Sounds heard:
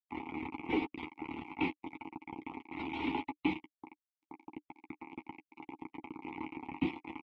microwave, wardrobe drawer open close